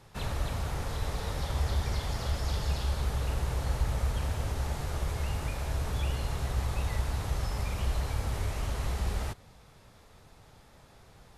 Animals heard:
Gray Catbird, Northern Cardinal, Ovenbird